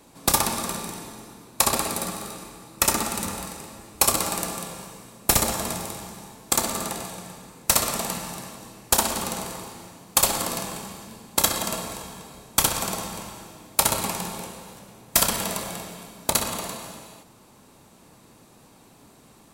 Rules/Reglas [Hits] (G4)
Sonido que se genera por una regla de plástico cada hit es corto pero repetitivo
Sound generated by a ruler, each hit is short and repetitive
effect, hits